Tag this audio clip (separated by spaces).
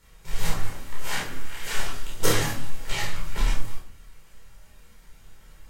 loud-footsteps Dirt-footsteps footsteps crunching gravel-footsteps walking